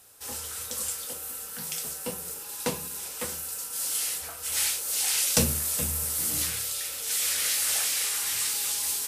the sound of a shower recorded from inside the bathroom, very close to the water